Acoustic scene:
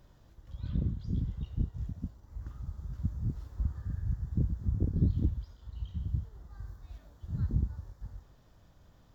park